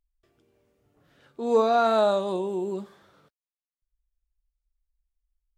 voice sample of a backing session singer person friend of mine who was messing about and i liked it so i used it
used a se electronics se2200a, no pop shield
aah, backing, sample, voice, yeh